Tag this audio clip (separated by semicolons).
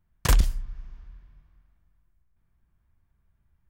Airgun; field; tools; recording